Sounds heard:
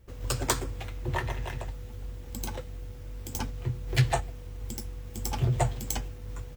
keyboard typing